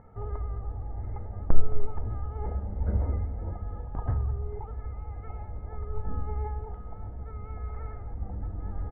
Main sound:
mosquito